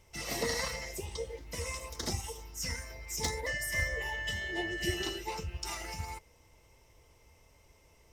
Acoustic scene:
car